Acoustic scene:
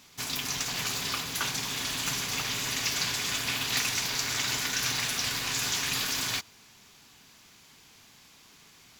kitchen